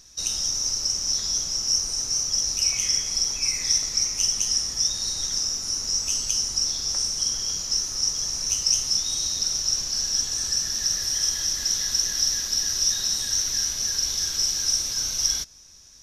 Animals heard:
Buff-throated Woodcreeper, Piratic Flycatcher, unidentified bird